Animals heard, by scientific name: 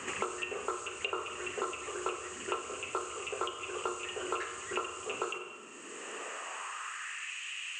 Boana bischoffi, Boana faber, Leptodactylus latrans, Sphaenorhynchus surdus